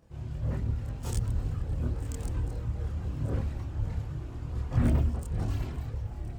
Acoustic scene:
bus